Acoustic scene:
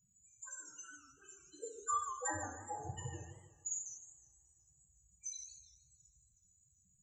kitchen